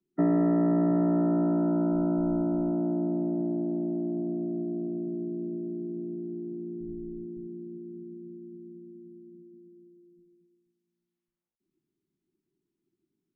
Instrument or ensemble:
harpsichord